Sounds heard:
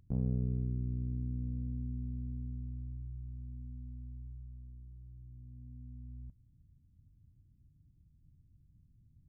bass guitar, guitar, plucked string instrument, musical instrument, music